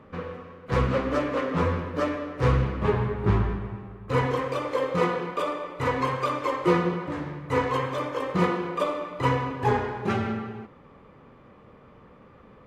Funny Background Music Orchestra (Loop)
Title: My Cat
Genre: Funny, Orchestra
One of my old composition
film, music, string, background, brass, funny, orchestra, movie, violin, video, game